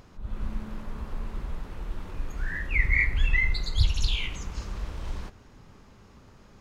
Binaural recording of bird song in an English garden. Homemade Panasonic mic to minidisc.